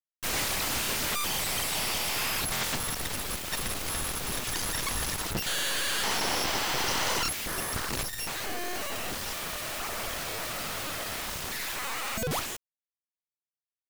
This one is kind of like screeching as well as bars, and of course, they have static sound included. More will be added soon when I make more!